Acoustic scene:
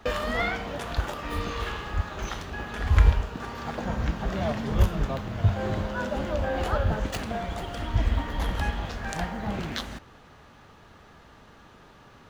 park